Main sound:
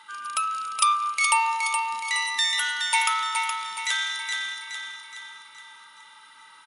bell